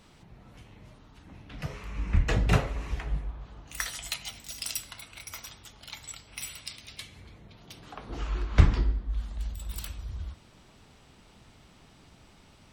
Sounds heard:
door open close, keychain